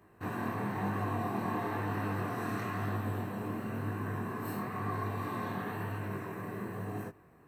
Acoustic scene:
street